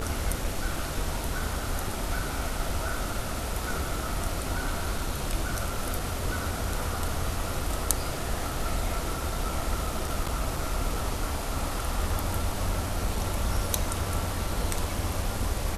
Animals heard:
American Crow, Canada Goose